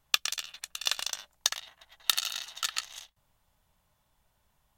Dropping single glass mancala pieces into the cups of the board.